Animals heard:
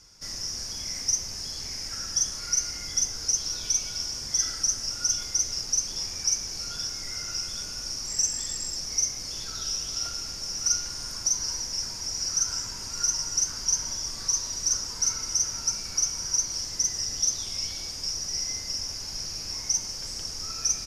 Dusky-capped Greenlet, Dusky-throated Antshrike, Gray Antbird, Hauxwell's Thrush, Purple-throated Fruitcrow, Thrush-like Wren, White-throated Toucan